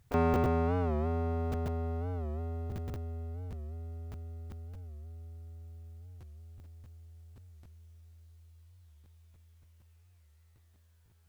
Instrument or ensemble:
fm piano